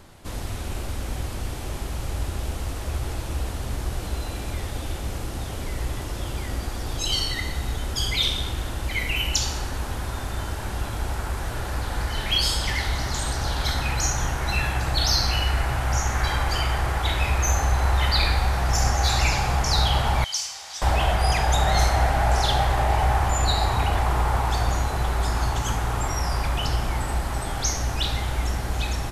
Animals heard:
Chestnut-sided Warbler, Gray Catbird, Ovenbird